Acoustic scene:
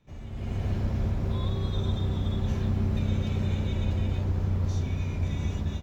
bus